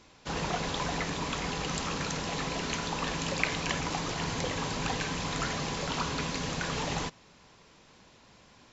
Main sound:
pump